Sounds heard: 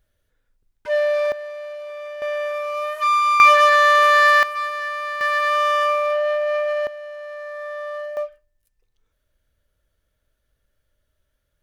wind instrument and woodwind instrument, musical instrument, music